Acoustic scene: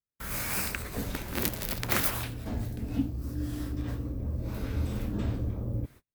elevator